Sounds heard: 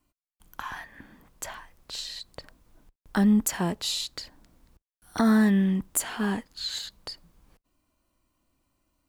female speech and woman speaking, whispering, speech, human voice